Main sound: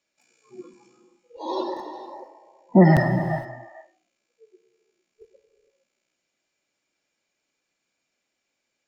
sigh